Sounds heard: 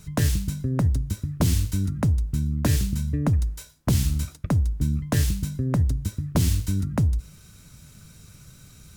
bass guitar, guitar, plucked string instrument, musical instrument, music